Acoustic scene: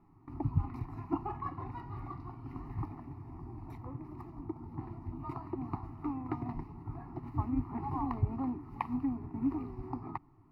park